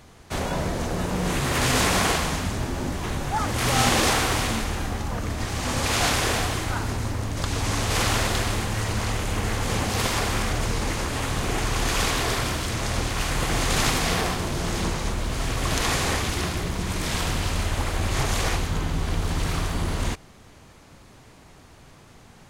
Water wave Beach Peoples ships Field-recording 200815 0037
Water wave Beach Peoples ships Field-recording
Recorded Tascam DR-05X
Edited: Adobe + FXs + Mastered
shore, field-recording, ships, beach, coast, seaside, vast, speak, Peoples, water, people, ocean, waves, sea, Peaceful, nature, wave